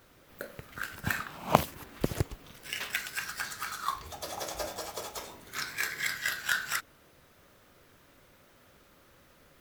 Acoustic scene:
restroom